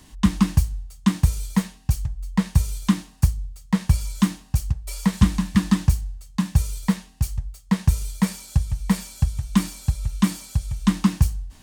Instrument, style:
drum kit, afrobeat